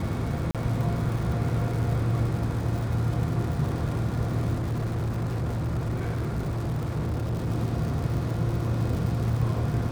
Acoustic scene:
subway